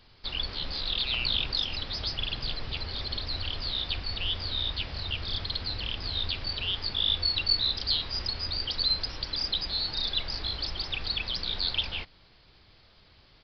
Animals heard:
Eurasian Skylark